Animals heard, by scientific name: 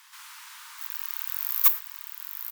Poecilimon obesus